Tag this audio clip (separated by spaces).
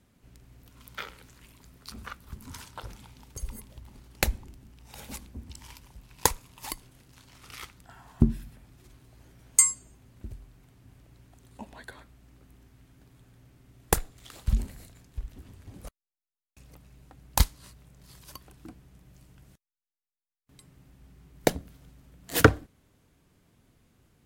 flesh violence gore horror slasher horror-fx splat knife stabbing foley blood death bloodsplat horror-sfx horror-effects